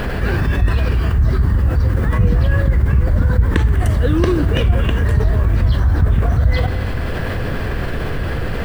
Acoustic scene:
park